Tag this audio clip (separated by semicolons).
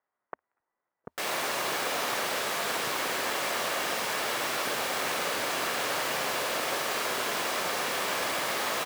record; analog; glitch; loop; noise